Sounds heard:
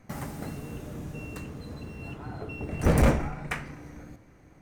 train, rail transport, vehicle